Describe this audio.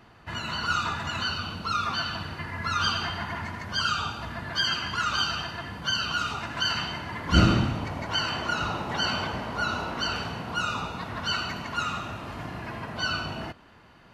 Recorded in the early morning from my guest house room window on my trusty Zoom H2. Hope it comes in useful to someone!